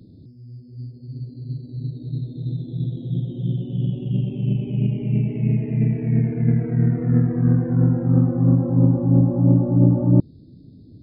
sonido despertador generado